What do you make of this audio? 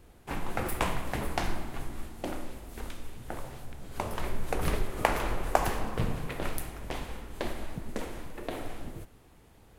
Stairway walk
Walking through the hallway and on stairs. Recorded with Zoom H4n Pro.
foot, footsteps, feet, Walk, ground, walking, step